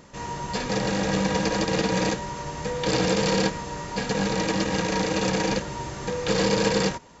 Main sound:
slide rail